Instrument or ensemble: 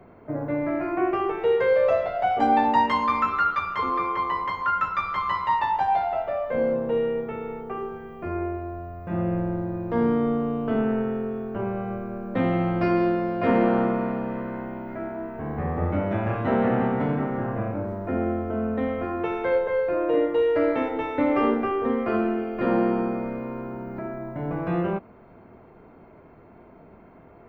solo piano